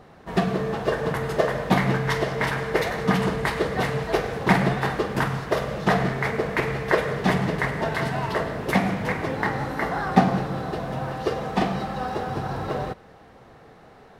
Drums on Middle-eastern holiday
Drums on the street.
drums, east, live, street